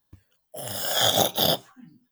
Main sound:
throat clearing